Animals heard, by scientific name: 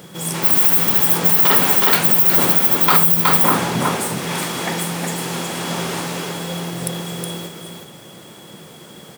Eupholidoptera smyrnensis